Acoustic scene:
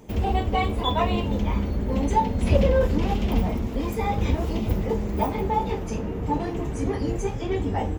bus